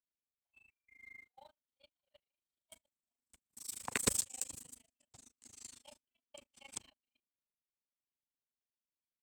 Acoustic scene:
kitchen